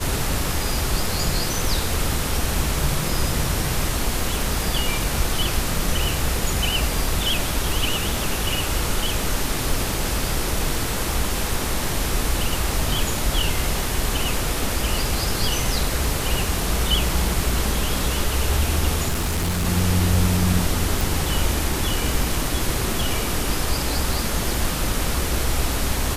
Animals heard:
American Robin, Black-throated Gray Warbler, Pacific-slope Flycatcher